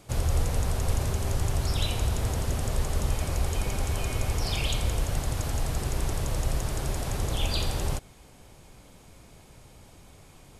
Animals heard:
Red-eyed Vireo